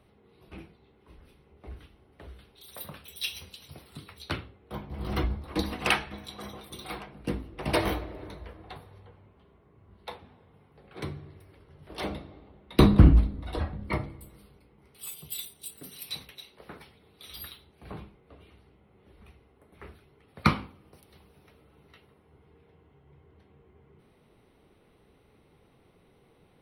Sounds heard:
door open close, footsteps, keychain